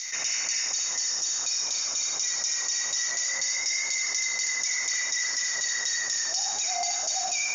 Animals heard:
Goeldi's Antbird, Gray-fronted Dove, Hauxwell's Thrush, Plumbeous Antbird, Plumbeous Pigeon, Rufous-fronted Antthrush, unidentified bird